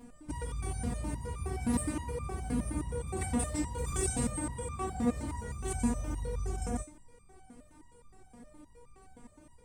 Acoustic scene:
bus